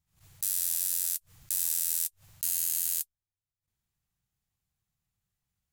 Civilian Stun Gun 1/2 second zap
This is an updated (improved is debatable) version of my previous electric contact stun gun firing sound, except longer and without peaking.
You'll immediately notice it sounds like the boring buzz of a bee. Oh well, not like you'll get a lightning storm.
That's about it. Don't forget to have fun.
Copy pasta
Also commonly and incorrectly referred to as a "Taser" which is on the same level as calling a magazine a "clip". See Google for more info.
I can't help that it sounds like a bee. Also if it's too short, you'll have to make it longer in your DAW.
Uses (apart from videos that involve a stun gun or maybe a real Taser brand Taser): magic lighting zaps? A game show buzzer?
Possible VST modifications
Reverb: Sound impulses for speakers
Distortion (Guitar style): Military style radio noise
Chorus/flange: Science sounding things